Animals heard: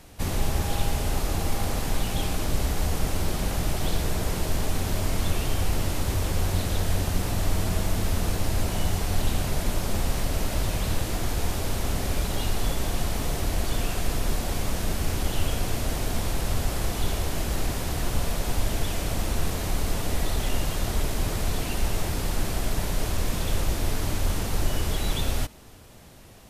Hermit Thrush, Red-eyed Vireo